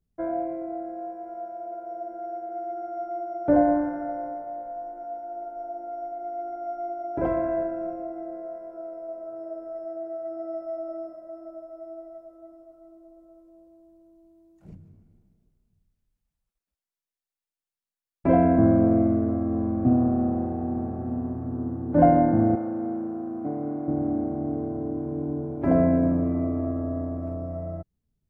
Emotional Original Soundtrack - ROAD
I made this in Fl Studio using piano and strings plugin with an atmospheric feel. Hope you like it :)
ambiance, ambience, ambient, atmosphere, atmospheric, background, beautiful, chill, cinematic, dark, depressing, drama, dramatic, drone, emotional, movie, original, piano, relaxing, sad, soundtrack, strings